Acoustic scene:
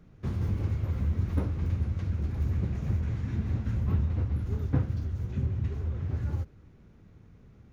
bus